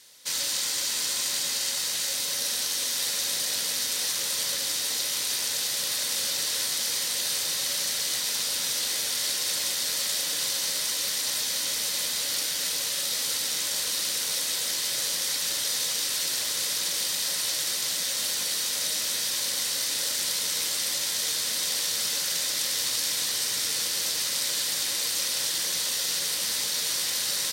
opened water faucet in a steel sink